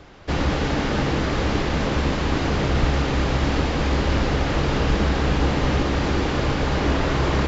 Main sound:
fan